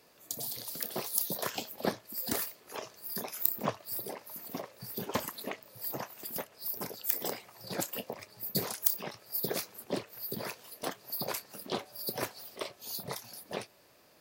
Shaking Listerine
class, sounds